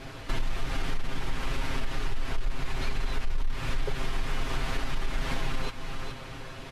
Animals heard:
Warbling White-eye